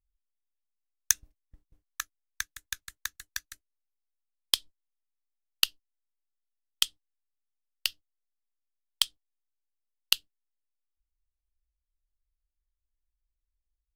Different switches being flicked and pressed in single and multiple phases.
Button, Click, Flick, Light, Off, On, OWI, Push, Switch